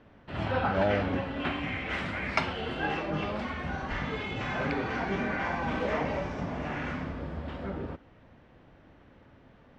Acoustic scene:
restaurant